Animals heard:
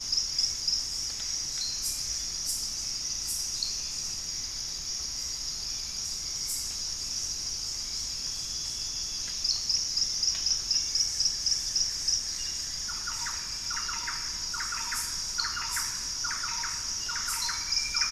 Buff-throated Woodcreeper, Hauxwell's Thrush, Thrush-like Wren